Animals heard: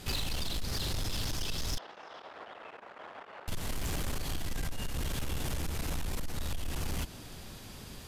Ovenbird, Red-eyed Vireo, Wood Thrush